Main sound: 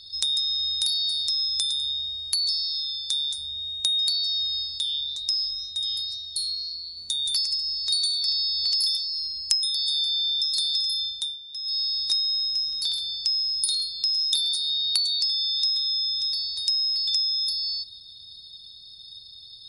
bell